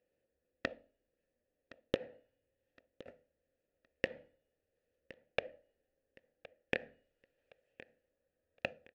Hitting Ball
ball, hit, metal